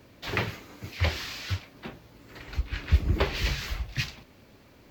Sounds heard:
footsteps